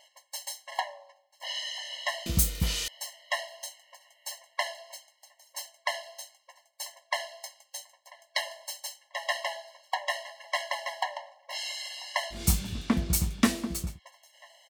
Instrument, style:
drum kit, rock